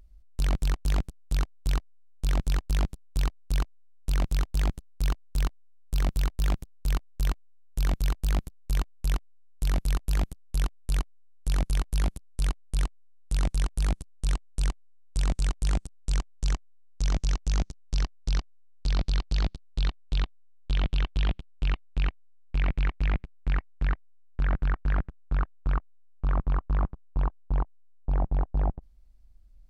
Acid Modulation Sample 3
Acid sound for sampling, recorded with Ableton
Acid, Psychedelic, Experimental, Mental, TB-03